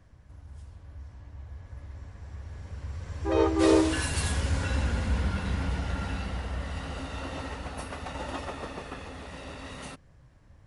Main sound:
train